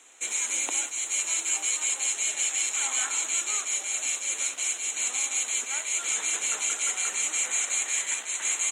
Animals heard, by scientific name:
Cicada orni